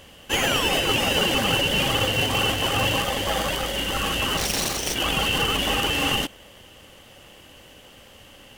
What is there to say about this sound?
radio am 02
Fully synthesized AM/shortwave abstract radio sounds. This is not recording, but track made with VST synthesizers and effects.
Sounds are abstract, there is no voice or meaningful transmission behind them. They recall overall atmosphere of shortwave radio.
shortwave, interference, radio-static, static, am-radio, radio, noise, am, radiostation